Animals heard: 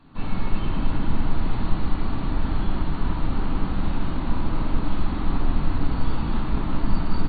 Black-throated Green Warbler, Hermit Thrush